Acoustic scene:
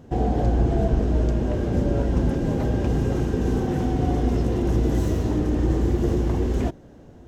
subway